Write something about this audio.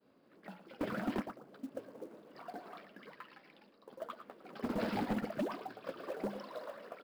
20150718 fjord.inlet.loud
Sea waves splashing inside a calm rocky inlet near Nusfjord, Lofoten, Norway. Recording this was 'tricky', to say the least. Primo EM172 capsules inside widscreens, FEL Microphone Amplifier BMA2, PCM-M10 recorder